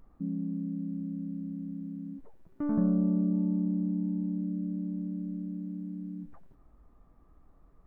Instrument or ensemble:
electric guitar